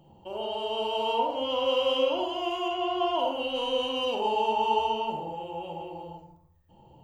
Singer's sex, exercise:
male, arpeggios